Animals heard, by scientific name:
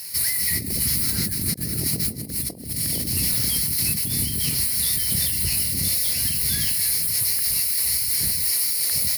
Cicadatra atra